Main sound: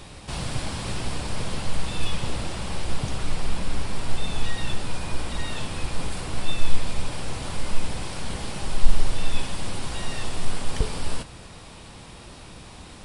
bird chirp